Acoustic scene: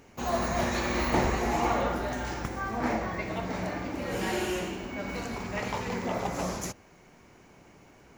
cafe